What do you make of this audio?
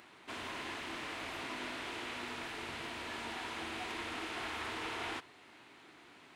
This track was recorded in September 2009 in the brilliant town of Tangermuende, near where the river Tanger meets the river Elbe. Tangermuende can look back at an 1000-year history. Brick buildings, an almost entirely preserved city wall with well-fortified gates, the castle complex and a variety of the half-timbered houses lend a unique charm to the town. Not much happening on this track.., but I couldn´t resist putting it on the map. Shure WL187 microphones, FEL preamp into R-09HR recorder.